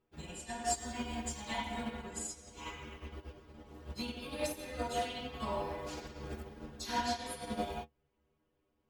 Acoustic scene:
subway station